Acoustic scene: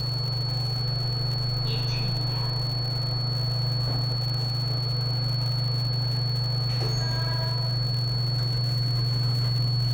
elevator